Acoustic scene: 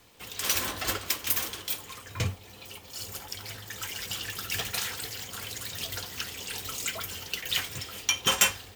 kitchen